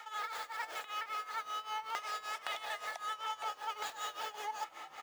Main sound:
mosquito